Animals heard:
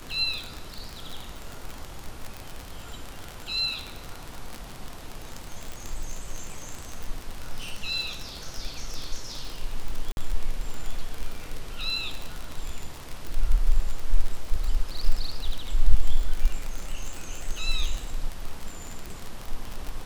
American Crow, American Robin, Black-and-white Warbler, Blue Jay, Brown Creeper, Mourning Warbler, Ovenbird, Rose-breasted Grosbeak